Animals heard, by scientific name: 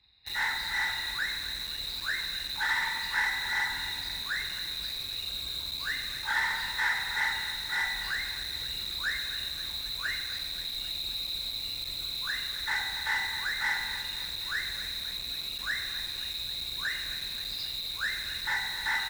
Boana raniceps, Leptodactylus fuscus, Scinax fuscovarius